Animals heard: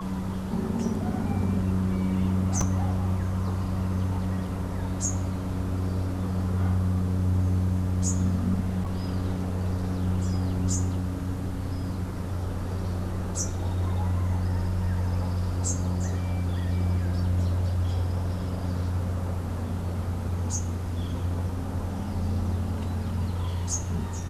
Rufous-capped Warbler